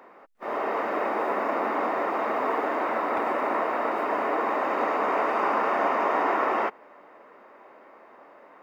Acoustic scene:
street